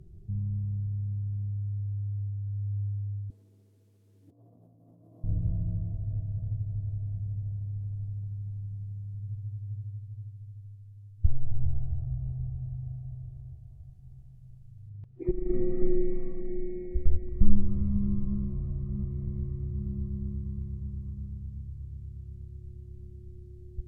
2023-01-07-dark-ambient-horror-ambience-001
creepy spooky haunted dark deep void black darkness
black, creepy, dark, darkness, deep, haunted, spooky, void